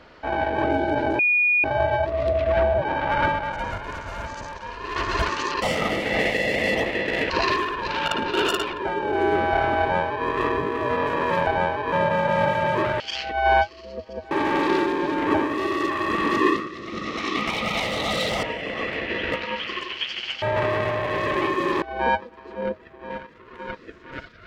Feedback and interferences for sound designers and sound artists